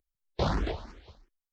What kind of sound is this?
This is a little cartoon thud.